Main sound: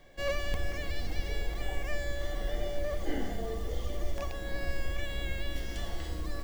mosquito